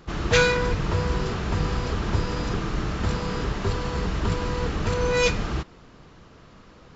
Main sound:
slide rail